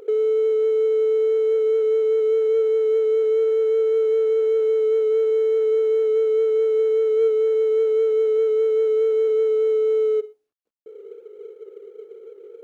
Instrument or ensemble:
ocarina